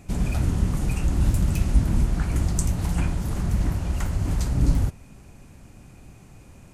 A storm approaches.
storm, field-recording, thunder